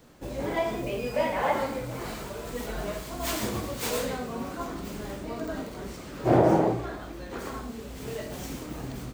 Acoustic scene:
cafe